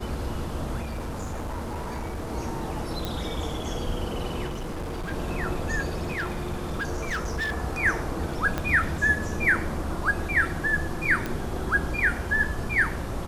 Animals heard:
Rufous-naped Wren, Streak-headed Woodcreeper